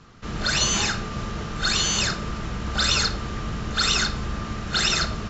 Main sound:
slide rail